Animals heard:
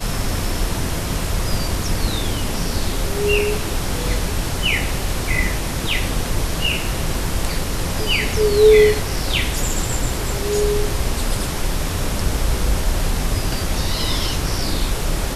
Rufous-collared Sparrow, Streaked Saltator, White-tipped Dove